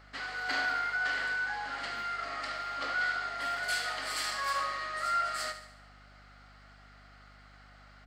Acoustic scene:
cafe